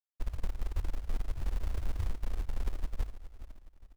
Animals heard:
Eastern Wood pewee, Red-eyed Vireo, Scarlet Tanager, Winter Wren